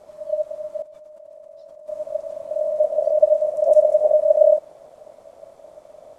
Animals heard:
Hawaii Amakihi